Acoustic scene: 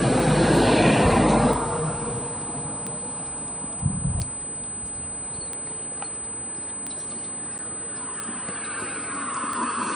street